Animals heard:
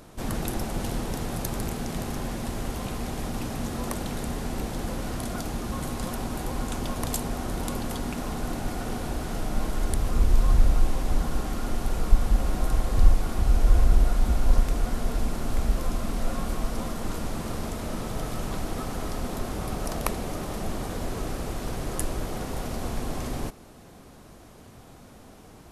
Canada Goose